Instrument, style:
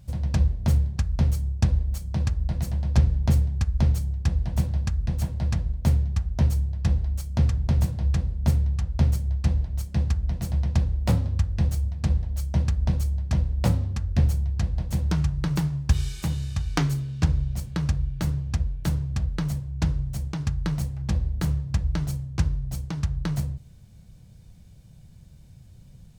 drum kit, jazz